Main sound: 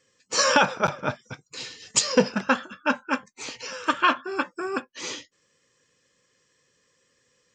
laughter